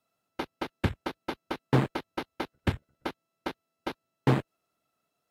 slow rock
The accompaniment section from a cheap kids keyboard - the description doesn't really match the sound.
The accompaniment plays at three tempos followed by percussion only version of the same.
lo-fi, cheesy, kitsch, fun, electronic, accompaniment, slow-rock, casiotone, auto-play